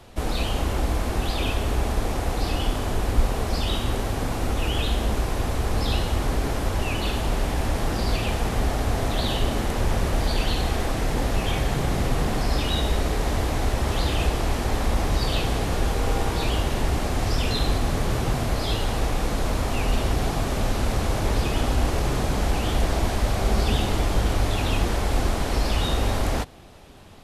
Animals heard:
Red-eyed Vireo